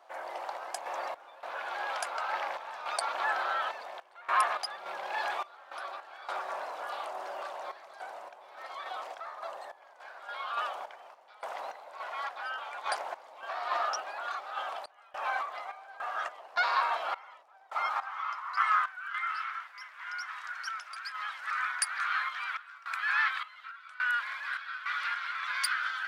September Hanningfield Soundscape
Recorded at Hanningfield Reservoir, Essex, UK on the morning of 7/09/2019. Birds that can be heard include coot, black-headed gulls, greylag geese, Canada geese, mallard and mute swans (flapping their wings). There was an occasional breeze.
Recorded with a Sennheiser ME66/K6 attached to a Zoom H5. Edited to reduce the worst of the noises of human origin, including the use of a high pass filter. There are still some noises in the background on occasion.